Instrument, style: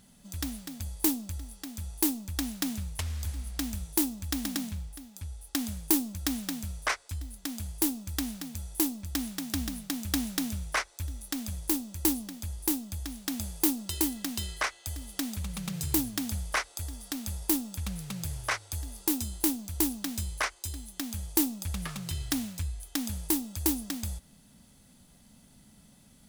drum kit, afrocuban